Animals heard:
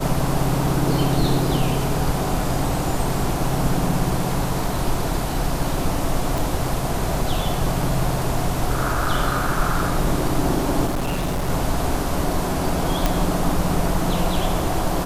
Blackburnian Warbler, Blue-headed Vireo, Hairy Woodpecker